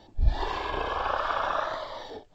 dragon growl breathy 3
Dragon sound created for a production of Shrek. Recorded and distorted the voice of the actress playing the dragon using Audacity.
monster, roar, vocalization, creature, dragon